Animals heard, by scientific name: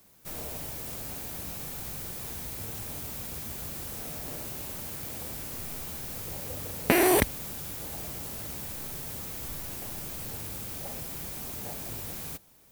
Poecilimon lodosi